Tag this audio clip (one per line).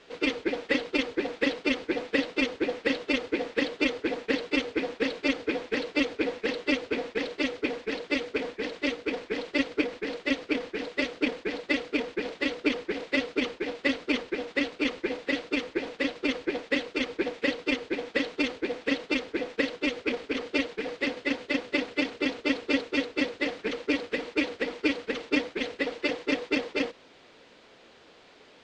cinematic
evil
foley
granular
space
synthesis
synthetic